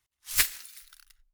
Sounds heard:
glass